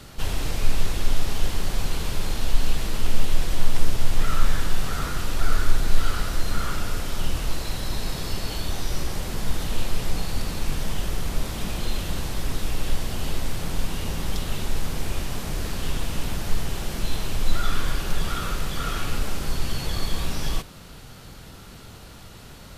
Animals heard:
American Crow, Black-throated Green Warbler, Blue Jay, Red-eyed Vireo, Winter Wren